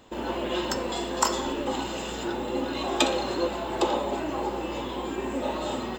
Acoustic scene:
cafe